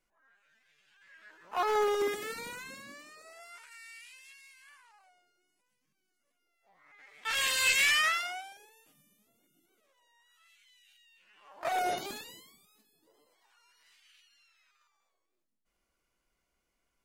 electronic meows
aliens, art, beat, car, computer, explosion, flatulation, flatulence, frog, frogs, gas, laser, nascar, noise, poot, race, ship, snore, space, weird